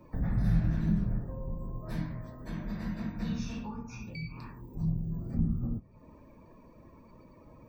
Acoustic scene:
elevator